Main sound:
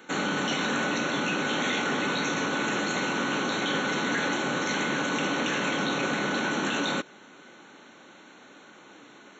pump